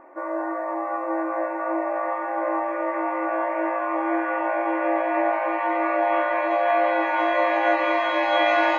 Clang Cinematic Reversed
A transitional or climactic cinematic sound.